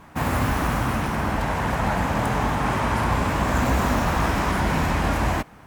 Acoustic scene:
street